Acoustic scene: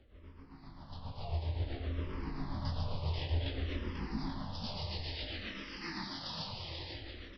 restroom